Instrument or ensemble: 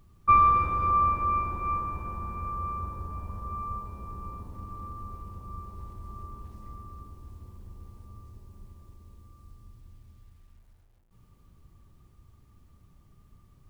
grand piano